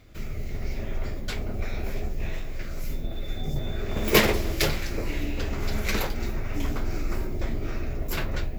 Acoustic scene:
elevator